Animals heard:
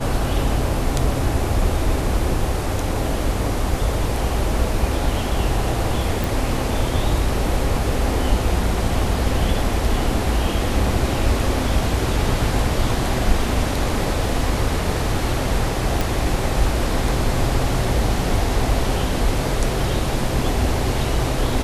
Red-eyed Vireo